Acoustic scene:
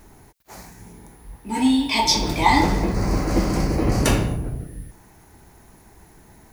elevator